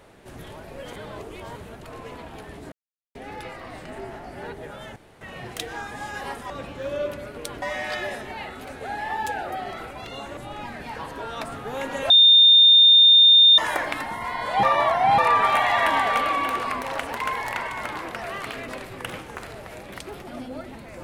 intermittent cheering
over one minute of an indoor crowd that breaks into loud cheers a few times, recorded on a Zoom with built in mics
cheering, indoor-crowd